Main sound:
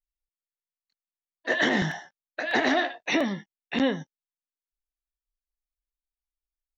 throat clearing